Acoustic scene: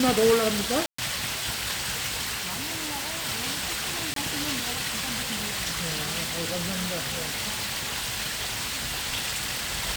park